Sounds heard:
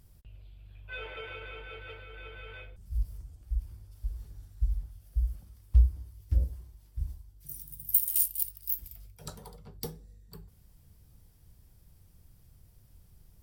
bell ringing, door open close, footsteps, keychain